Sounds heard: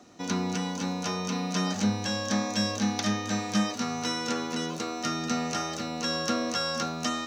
acoustic guitar, guitar, plucked string instrument, musical instrument, music